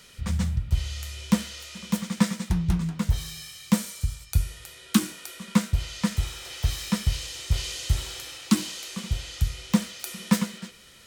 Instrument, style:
drum kit, rock